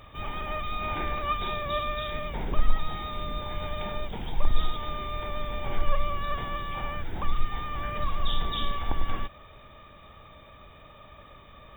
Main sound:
mosquito